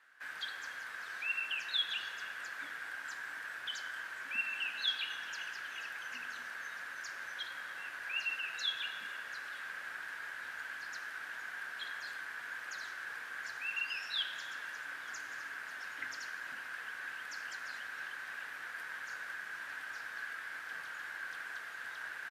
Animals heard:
Red-backed Scrub-Robin